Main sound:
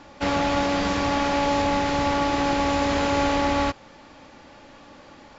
fan